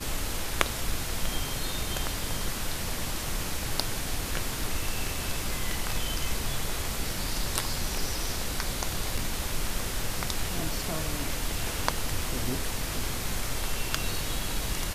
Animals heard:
Black-throated Blue Warbler, Hermit Thrush